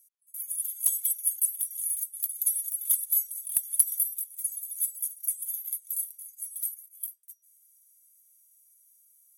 chain shaking recorded
cute, fast, object-recording, motion